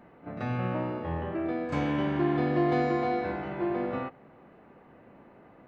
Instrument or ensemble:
solo piano